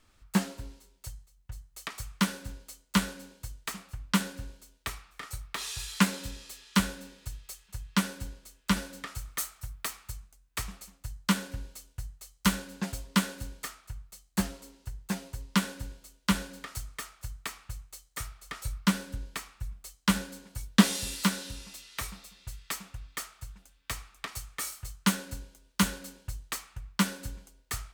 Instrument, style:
drum kit, reggae